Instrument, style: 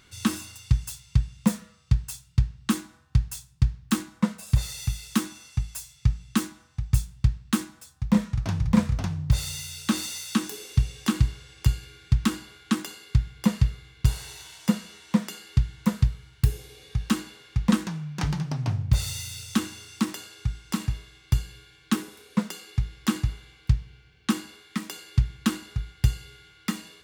drum kit, rock